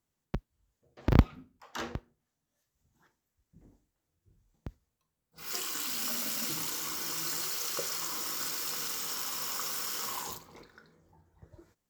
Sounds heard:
door open close, running water